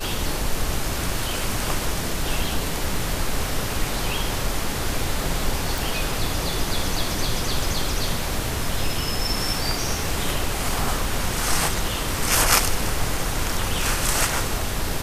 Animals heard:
Black-throated Green Warbler, Ovenbird, Red-eyed Vireo